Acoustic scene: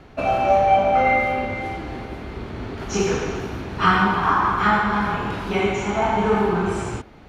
subway station